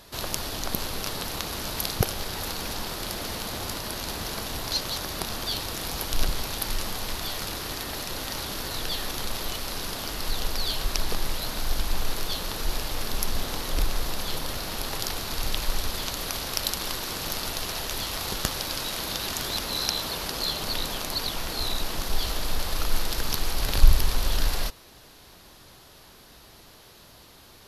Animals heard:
Eurasian Skylark, Hawaii Amakihi